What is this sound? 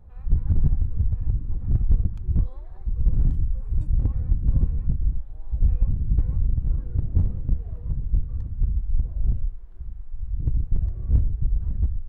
Various ocean sounds recorded in and around Seaside, WA